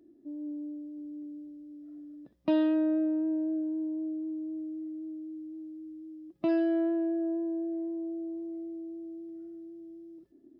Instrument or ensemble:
electric guitar